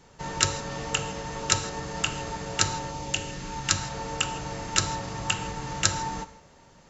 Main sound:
valve